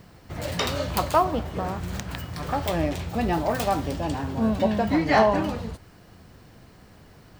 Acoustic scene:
restaurant